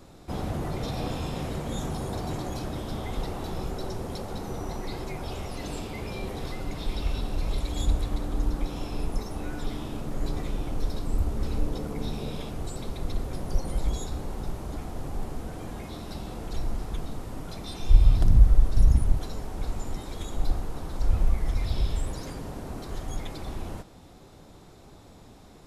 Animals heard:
Common Grackle, Red-winged Blackbird, unidentified bird